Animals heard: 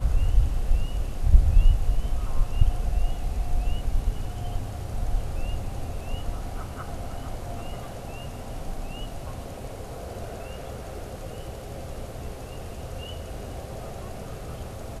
Canada Goose